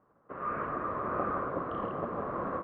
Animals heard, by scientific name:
Leptophyes punctatissima